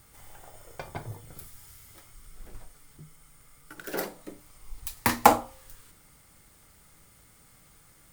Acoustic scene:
kitchen